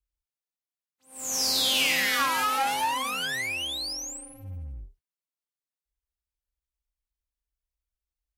Time-Machine Down:Long
Edited, Free, Mastered